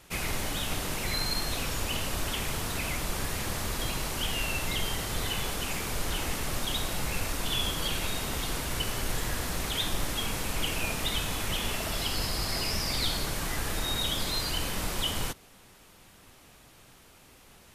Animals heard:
Black-headed Grosbeak, Hermit Thrush, Orange-crowned Warbler